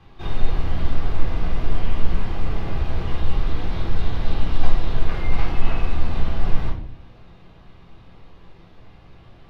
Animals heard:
Hermit Thrush, Ovenbird